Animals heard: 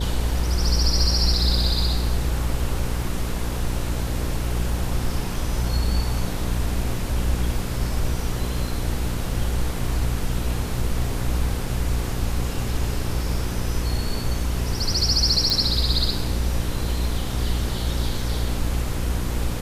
Black-throated Green Warbler, Ovenbird, Pine Warbler